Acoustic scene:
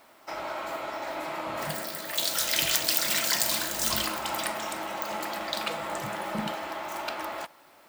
restroom